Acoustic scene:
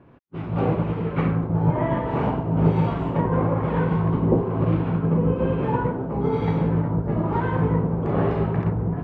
cafe